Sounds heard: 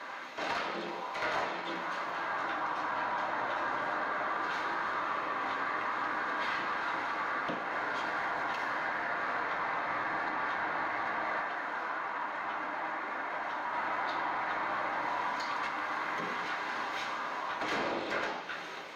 window open close